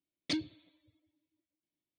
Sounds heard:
guitar, plucked string instrument, musical instrument, music